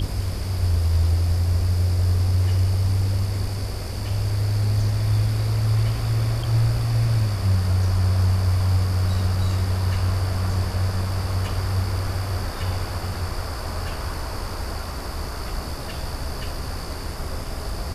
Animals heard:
Common Grackle